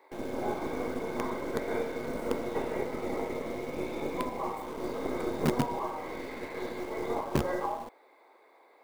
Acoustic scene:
subway